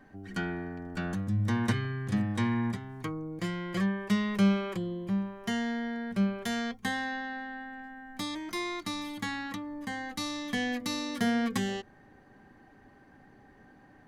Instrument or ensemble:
acoustic guitar